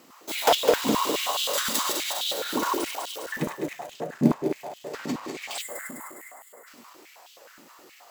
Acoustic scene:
kitchen